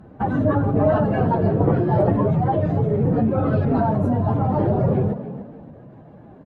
130215 - AMB INT - Peckham Pub
Recording made on 15th feb 2013, with Zoom H4n X/y 120º integrated mics.
Hi-pass filtered @ 80Hz. No more processing
Interior of a Pub on Peckham
pub, ambience, crowd, london